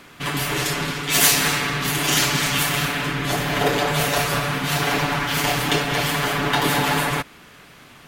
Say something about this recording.
Radio Interference
I'm not really sure what i was going for, but it turned out to be this. I'd describe it as aliens trying to communicate with humans through radio or something. Original sound was me kicking snow off of a small bush. Recorded on my iPhone8. Edited in Audition.
data, bionic